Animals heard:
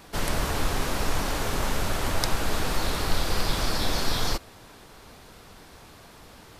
Ovenbird